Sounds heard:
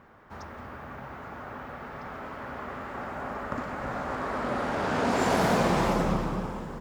car passing by, car, motor vehicle (road), vehicle